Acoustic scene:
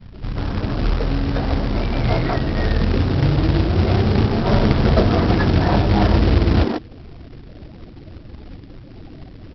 bus